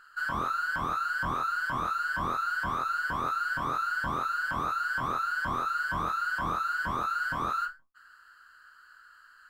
Alien Base Siren - 48-24-mono
A kind of alien base alarm siren
Effect, Siren, Ambiance, Base, Film, Alarm, Noise, Movie, Alien